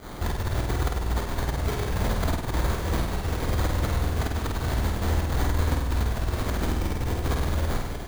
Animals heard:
Northern Cardinal